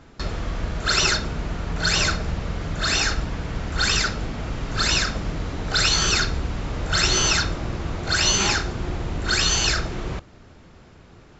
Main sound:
slide rail